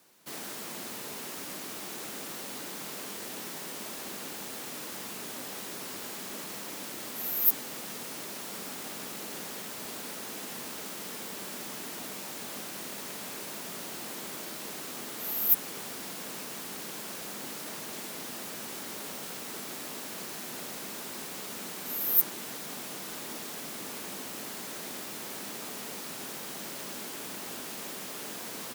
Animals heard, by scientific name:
Poecilimon pseudornatus